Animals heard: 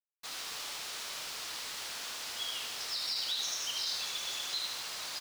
Fox Sparrow